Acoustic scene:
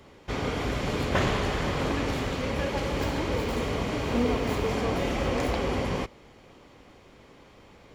subway station